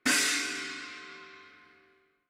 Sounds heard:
crash cymbal, cymbal, percussion, musical instrument, music